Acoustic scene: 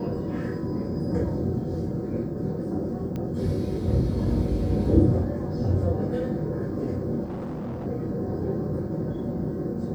subway